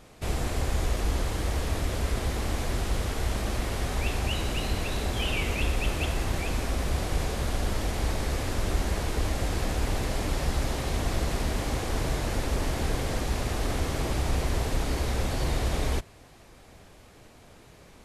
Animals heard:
Great Crested Flycatcher, Veery